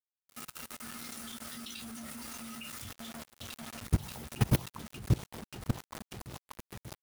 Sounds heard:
running water